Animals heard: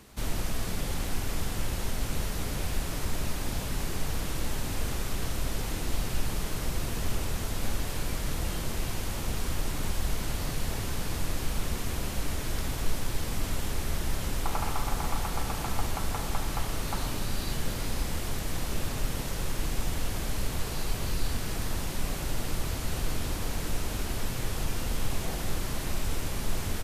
Black-throated Blue Warbler, Yellow-bellied Sapsucker